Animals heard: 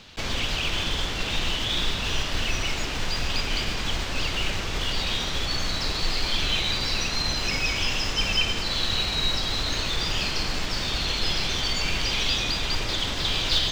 Black-throated Blue Warbler, Ovenbird, Red-eyed Vireo, Song Sparrow, Winter Wren